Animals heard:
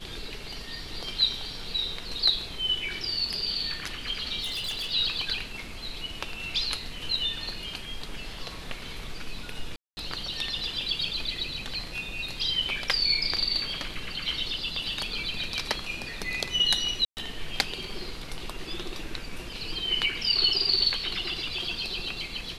Apapane, Hawaii Amakihi, Hawaii Creeper, Iiwi, Omao